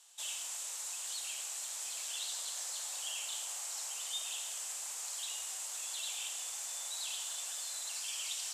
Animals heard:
Black-throated Blue Warbler, Ovenbird, Red-eyed Vireo, White-throated Sparrow